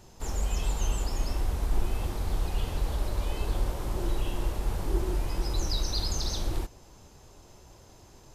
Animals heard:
Black-and-white Warbler, Canada Warbler, Red-breasted Nuthatch, Red-eyed Vireo